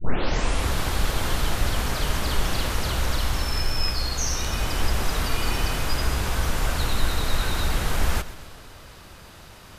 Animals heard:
Black-throated Green Warbler, Ovenbird, Red-breasted Nuthatch, Winter Wren